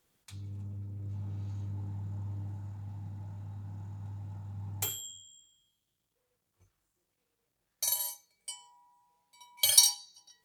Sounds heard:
cutlery dishes, microwave